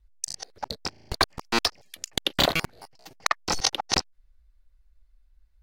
clicks and pops 7
A strange glitch "beat" with lots of clicks and pops and buzzes and bleeps. Created by taking some clicks and pops from the recording of the baby sample pack I posted, sequencing them in Reason, exporting the loop into Argeïphontes Lyre and recording the output of that live using Wire Tap. I then cut out the unusable parts with Spark XL and this is part of the remainder.
beat, beats, click, clicks, glitch, glitches, granular, idm, noise, pop, pops